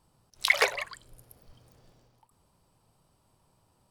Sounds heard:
water, splash and splatter, liquid